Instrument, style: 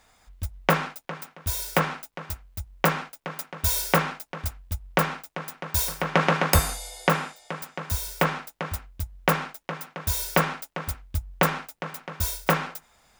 drum kit, funk